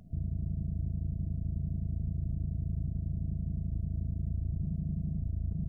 system 100 drones 10
A series of drone sounds created using a Roland System 100 modular synth. Lots of deep roaring bass.
bass, synthesizer, drone, bass-drone, modular-synth, oscillator, analog-synthesis, vintage-synth, low, ambience, Roland-System-100